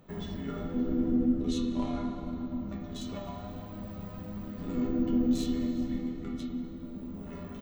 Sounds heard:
human voice